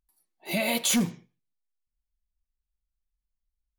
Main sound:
sneeze